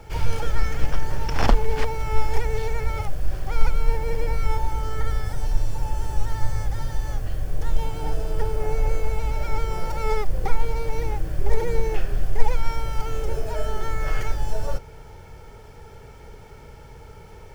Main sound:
mosquito